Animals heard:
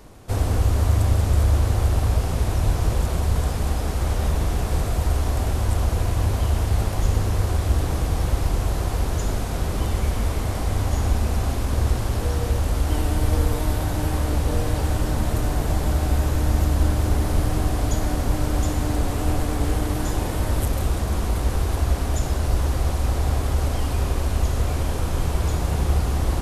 unidentified bird